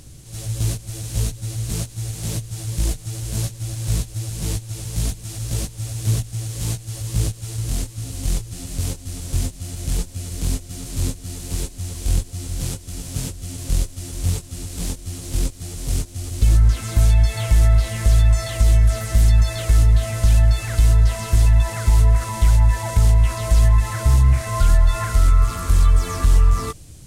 forgot what i named this track
This is a track I made to be used as opening credits, closing credits, or background music.